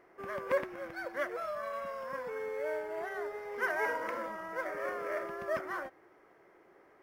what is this
wolves howling - recorded at Wolf Haven International - a wolf sanctuary in Washington
State